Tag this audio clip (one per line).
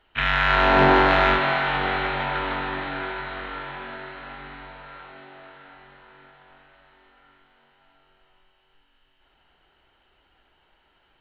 effect
fx
Menu
music
percussion
sound
stab
synth
UI